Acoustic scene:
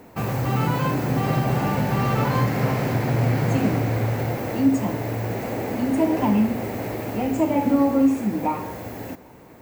subway station